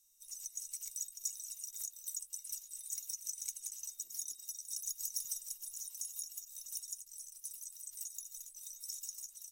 Anklet Jewelleries Payal
Sound of some thin anklets tossed from hand to hand